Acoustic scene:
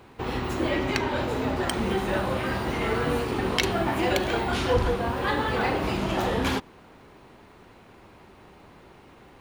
restaurant